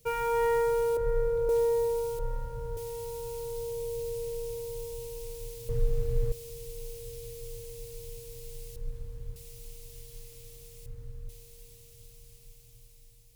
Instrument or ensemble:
grand piano